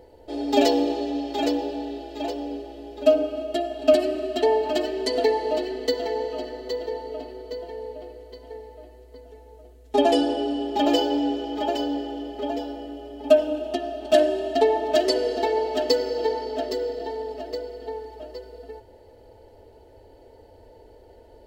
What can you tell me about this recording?
Ukulele with a boss chorus and delay pedal. Reverb added, as well as Time shift in the right channel to add stereo effect
delay, processed, ukulele